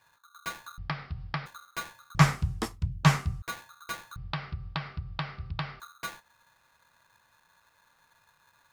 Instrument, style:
drum kit, punk